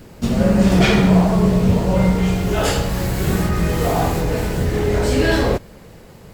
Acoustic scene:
restaurant